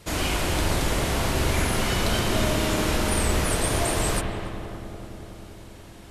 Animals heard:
Chestnut-capped Brushfinch